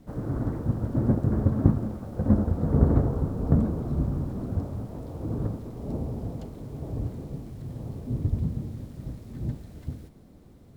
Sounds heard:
thunder, thunderstorm